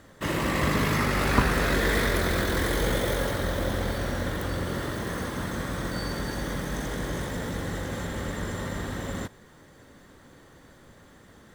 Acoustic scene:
residential area